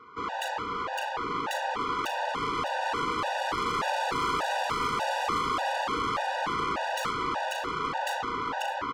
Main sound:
valve